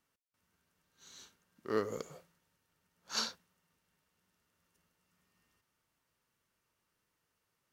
Gestos de vampiro 3 y susto
Yo imitando un vampiro y un susto
cartoon, soundesign, foley, effect